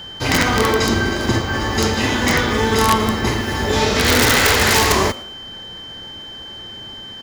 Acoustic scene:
cafe